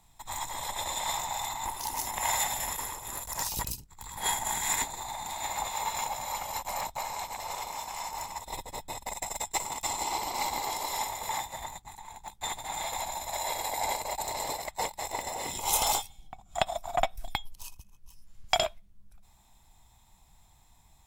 ceramic friction small clay pot lid turn slowly grind
friction, turn, small, ceramic, slowly, pot, lid